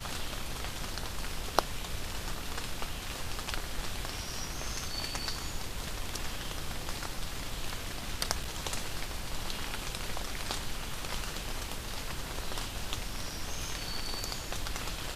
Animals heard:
Black-throated Green Warbler